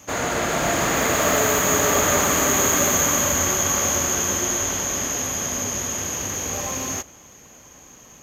Train arrival
Another ambience from the outside of the train station, with also multipal ans typical sounds. plus the arriving of a train